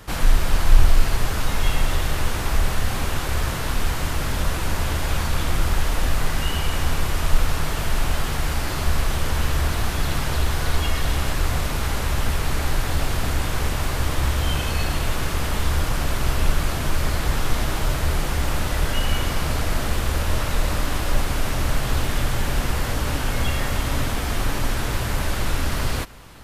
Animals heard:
Wood Thrush